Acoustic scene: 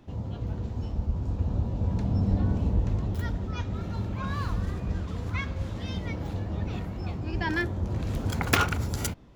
residential area